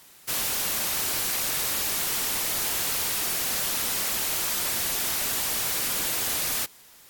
white noise ruido blanco
Just a white noise loop. It is always useful.
blanco, hq, noise, rido, test, white